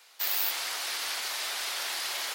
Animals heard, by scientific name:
Roeseliana roeselii